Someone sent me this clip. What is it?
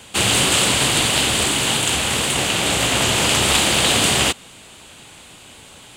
Hail on roof
Hail stones on a conservatory roof
conservatory, hail, nature, rain, shower, weather